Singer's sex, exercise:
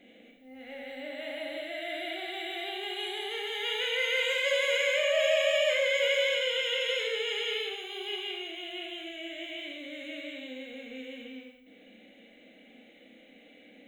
female, scales